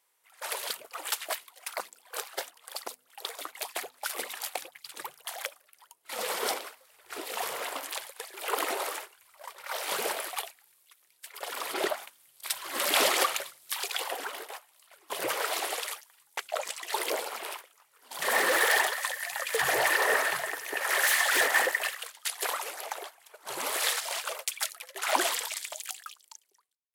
footsteps in the water
slush, splash, fluid, rain, wet, river, mud, drip, mush, liquid, flow, sludge, walking, walk, puddle, water, footsteps, dripping